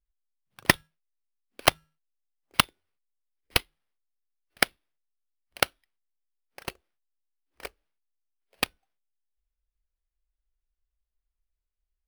Variations of an electric blanket switch jumping between numbers.